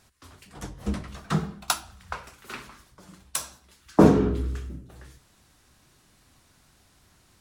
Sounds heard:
door open close, footsteps, light switch